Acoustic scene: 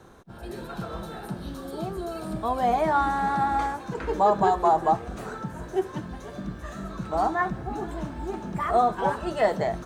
restaurant